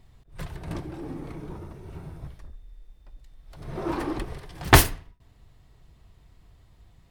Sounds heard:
drawer open or close, domestic sounds and home sounds